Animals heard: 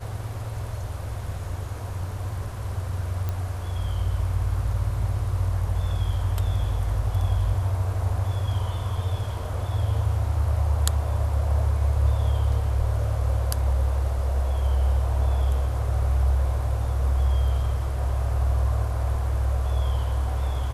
Blue Jay